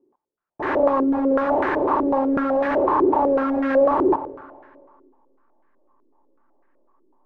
Mike Gabber Intro
This shoulg be in the remix pack, its a Hello Flowers screaming sample,
Pitched down, with some distortion and sort of a phase in and out effect. Sounds like a dying cow.